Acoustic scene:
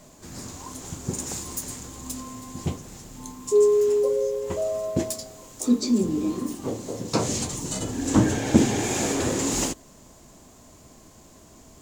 elevator